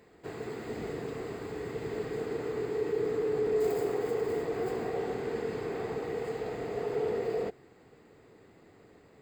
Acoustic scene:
subway